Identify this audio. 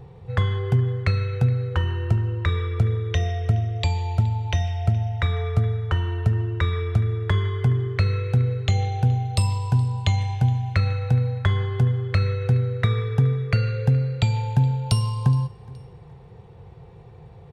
A Simple arpeggio to express memories of childhood.